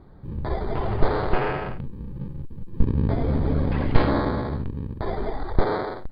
A strange strangling HIT LOOP!